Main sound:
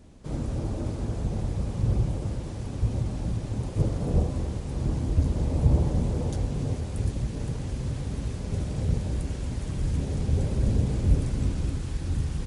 thunder